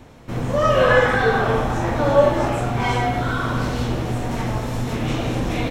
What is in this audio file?
stairway high school distant voices echo and ventilation hum +steps kid run by down stairs
high, stairway, echo, school, voices, distant